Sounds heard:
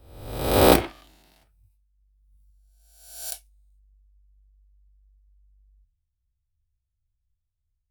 door open close, light switch